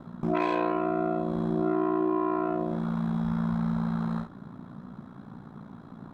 Heavy wrought-iron cemetery gate opening. Short sample of the groaning sound of the hinges as the gate is moved. Field recording which has been processed (trimmed and normalized).